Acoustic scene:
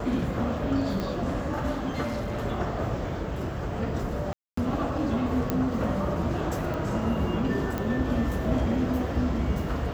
crowded indoor